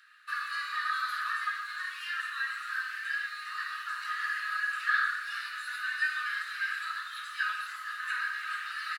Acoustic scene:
cafe